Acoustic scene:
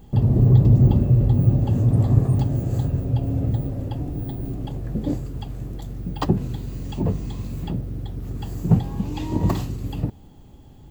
car